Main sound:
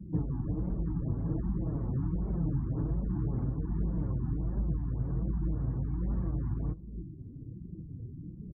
car